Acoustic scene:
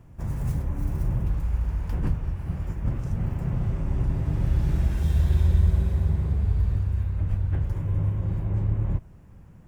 bus